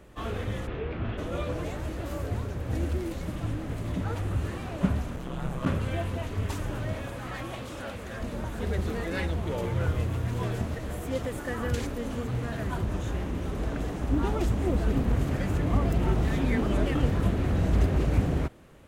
A walk through the Portobello Road street market in London, summer, 2004. Lots of crowd noise, a street vendor at the beginning ("'ave a look!"), a train passing overhead in the middle of the clip, and a number of people talking as they passed me. Many of them were talking Russian, for some reason. Music from a vendor's boom box in the background of the last half.